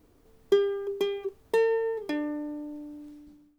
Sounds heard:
plucked string instrument, musical instrument, music